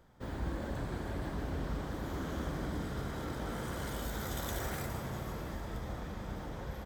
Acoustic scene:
street